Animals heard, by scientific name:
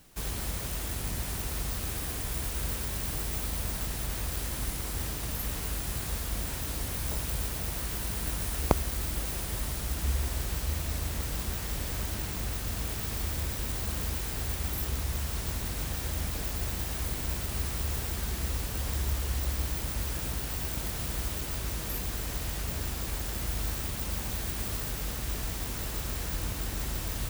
Parnassiana tymphrestos